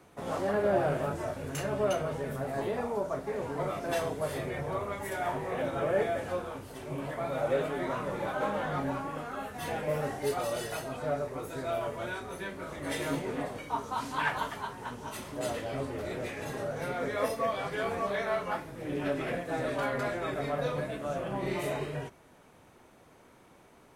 Recording made with Zoom H4 at the canteen in Barcelona, Spain.